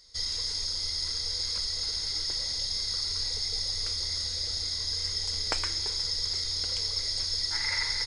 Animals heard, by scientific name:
Boana albopunctata